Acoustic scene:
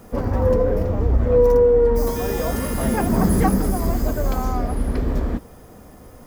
bus